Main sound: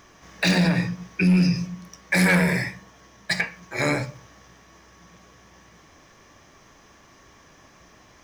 throat clearing